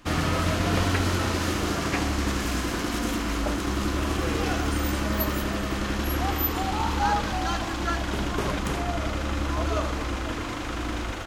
garbage dump light work and nearby machines5 +frontloader move slowly and worker shouts Gaza 2016
garbage, frontloader, dump, machines, light